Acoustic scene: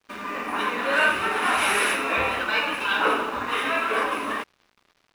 cafe